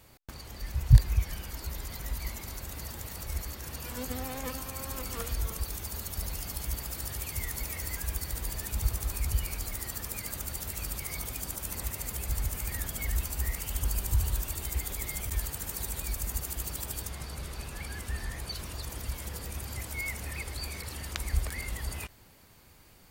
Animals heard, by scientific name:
Omocestus viridulus